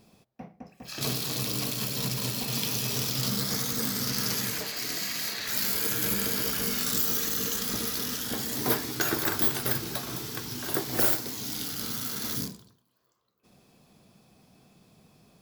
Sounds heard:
cutlery dishes, running water